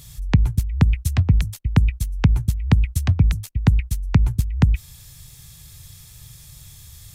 This is a minimal house loop, with a kick and a bass line.